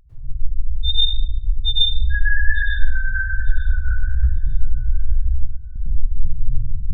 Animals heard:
Pygmy Batis